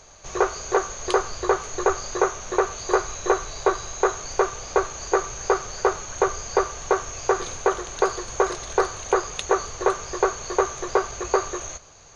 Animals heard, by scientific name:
Adenomera marmorata, Boana faber